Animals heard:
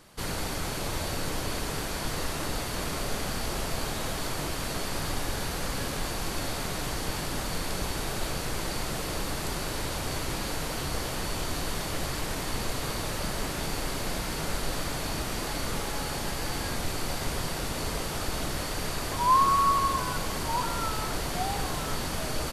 Common Potoo